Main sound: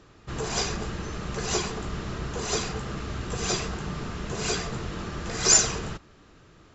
slide rail